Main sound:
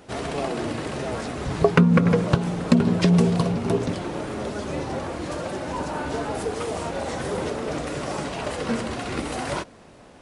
sewing machine